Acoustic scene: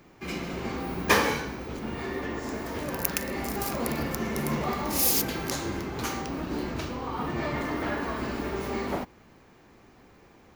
cafe